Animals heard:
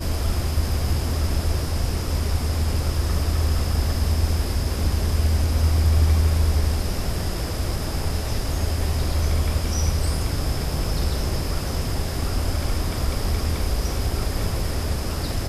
Eastern Kingbird